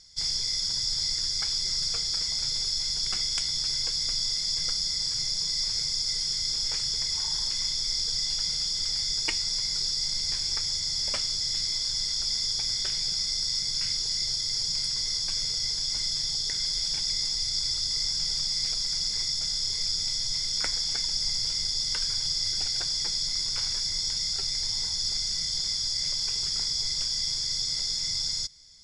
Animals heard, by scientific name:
Boana albopunctata